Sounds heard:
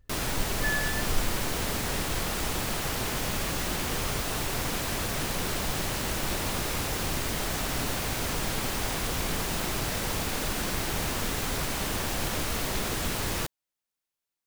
squeak, screech